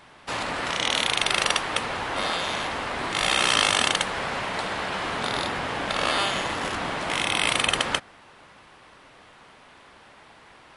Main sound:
wind